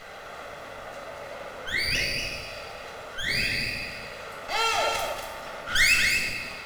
FX - Silbidos de aviso